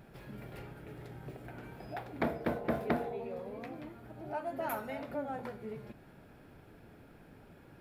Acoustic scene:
cafe